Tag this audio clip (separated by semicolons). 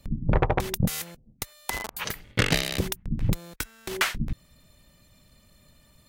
Percussion; Abstract; Loops